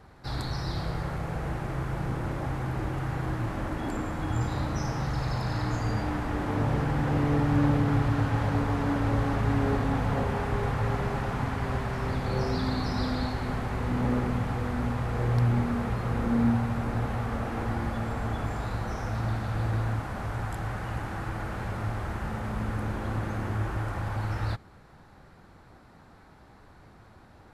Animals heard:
Common Yellowthroat, Song Sparrow